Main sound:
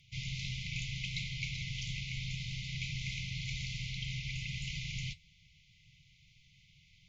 pump